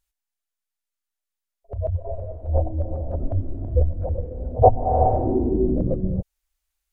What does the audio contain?
Dark Dream Ambience
Short sine-wave plucks reversed, pitched, and processed to sound unnerving.
Thank you!
reverse, sine, cave, granulator, synthetic, granular